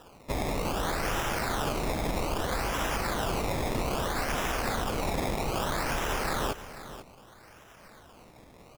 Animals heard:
Buff-throated Saltator, Rufous-capped Warbler